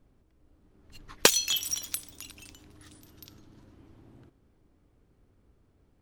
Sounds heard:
shatter, crushing, glass